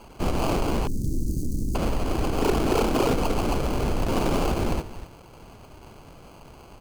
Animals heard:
Blackburnian Warbler, Eastern Wood pewee, Mourning Warbler, Ovenbird, Pine Warbler